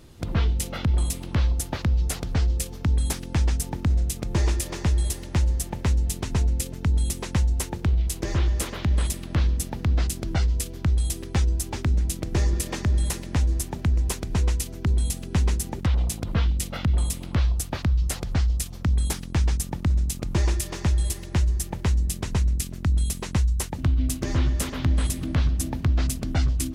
minimal electronic grove Techno loop track
minimal electronic grove _Techno loop track.
synths: Ableton live,Reason
track, techno, electro, kick, sound, sub, bounce, drum, electronic, echo, rave, house, synth, noise, ambient, loop, effect, delay, reverb, minimal, dance, grove, fx, bass